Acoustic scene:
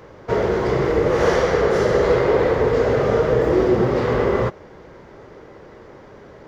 restaurant